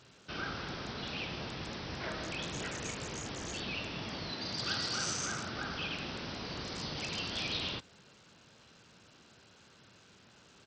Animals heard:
American Crow, Black-and-white Warbler, Black-throated Blue Warbler, Ovenbird, Red-eyed Vireo